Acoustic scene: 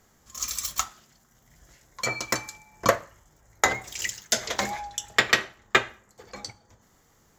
kitchen